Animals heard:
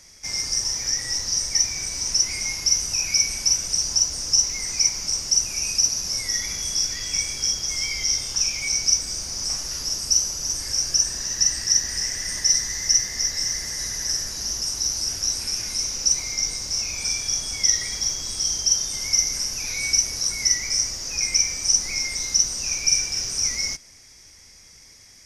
Amazonian Grosbeak, Cinnamon-throated Woodcreeper, Grayish Mourner, Hauxwell's Thrush, Solitary Black Cacique